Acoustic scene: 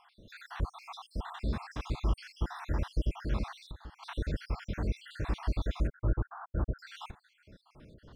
residential area